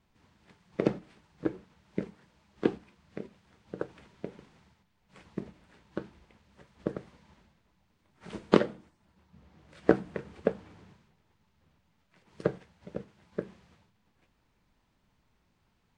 quick steps on wooden floor
steps, tap, wood